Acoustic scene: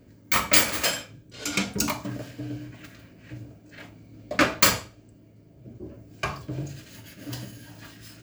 kitchen